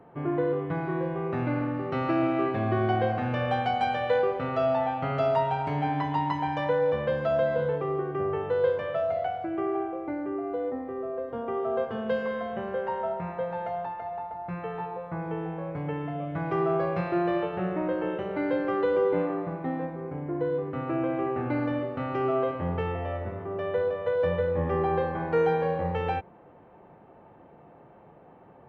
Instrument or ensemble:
solo piano